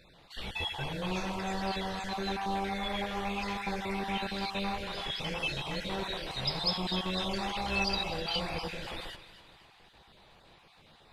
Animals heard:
Apapane, Iiwi, Red-billed Leiothrix